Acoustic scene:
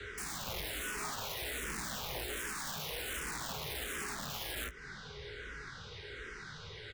restaurant